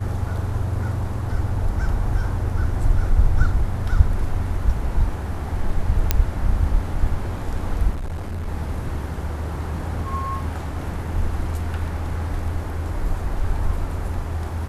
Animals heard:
American Crow